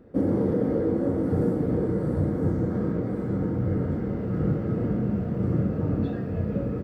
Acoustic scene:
subway